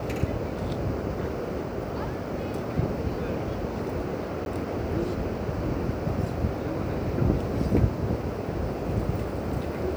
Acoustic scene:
park